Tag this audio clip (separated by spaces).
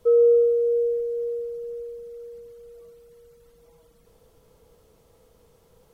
fishbowl ring